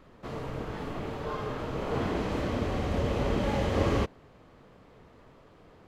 Metroasema maan alla. Juna tulee, pysähtyy, ovet, signaali, 3 x piip, lähtö, etääntyy.
Äänitetty / Rec: Zoom H2, internal mic
Paikka/Place: Suomi / Finland / Helsinki
Aika/Date: 30.07.2008